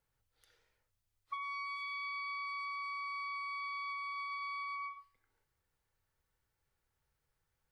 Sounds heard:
wind instrument and woodwind instrument, musical instrument, music